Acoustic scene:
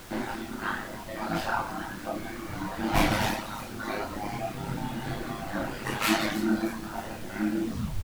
crowded indoor